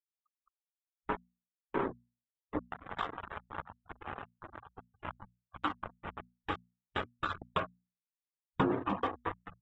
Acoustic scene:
kitchen